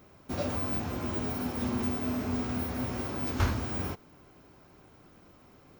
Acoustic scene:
cafe